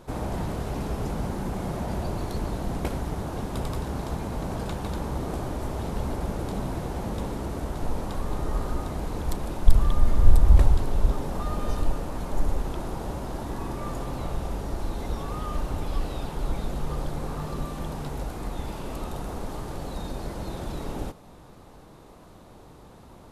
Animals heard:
Canada Goose, Red-winged Blackbird